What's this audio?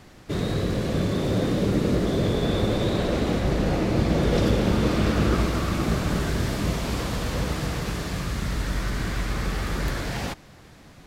street scene 1
Two working men, passing cars in background and then tram.
field-recording, hammer, street, tram